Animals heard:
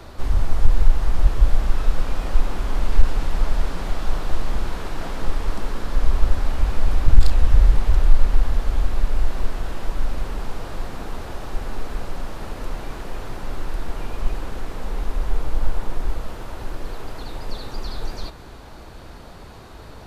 Ovenbird